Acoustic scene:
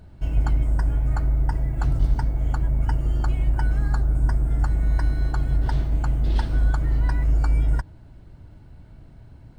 car